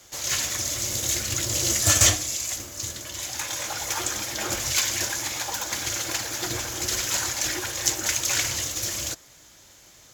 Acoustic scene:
kitchen